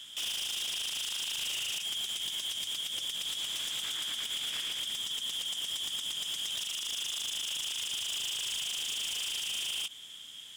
20160720 home.lawn.sprinkler.57
Noise of a home lawn sprinkler, medium distance take. Recorded near Madrigal de la Vera (Cáceres Province, Spain) using Audiotechnica BP4025 > Shure FP24 preamp > Tascam DR-60D MkII recorder.